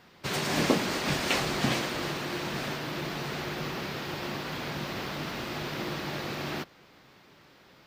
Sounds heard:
footsteps